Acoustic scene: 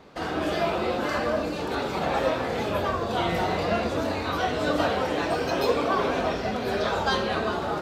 crowded indoor